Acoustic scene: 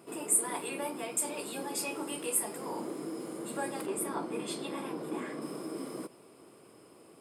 subway